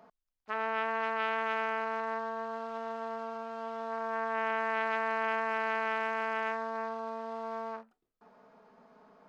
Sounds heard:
trumpet, brass instrument, musical instrument, music